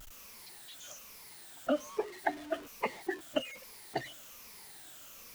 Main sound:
cough